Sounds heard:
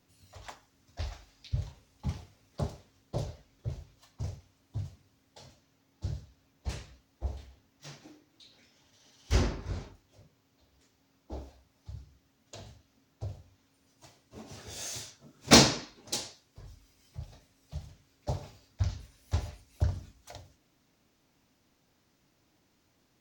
footsteps, window open close